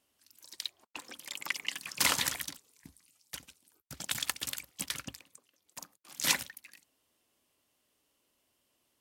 dripping splish splash blood smash flesh murder bone break
blood, dripping, flesh, smash, splash, splish, watery